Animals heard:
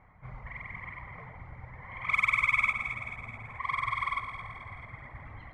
American Robin